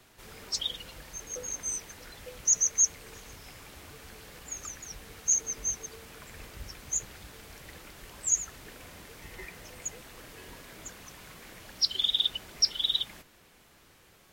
Herrerillo capuchino :: Crested tit
Paisaje sonoro del atardecer. Sonido de la garganta cercana, en primer plano canta un Herrerillo capuchino.
Soundscape sunset. Sound from a near gorge, in the foreground a singing Crested tit.
Grabado/recorded 20/07/14
ZOOM H2 + SENNHEISER MKE 400
birds, brook, crested-tit, herrerillo-capuchino, La-Adrada, mountain, naturaleza, nature, pajaros, Spain, water-stream